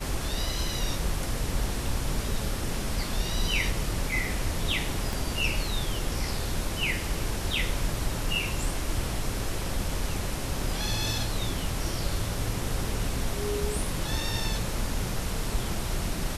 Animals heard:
Streaked Saltator, White-tipped Dove, unidentified bird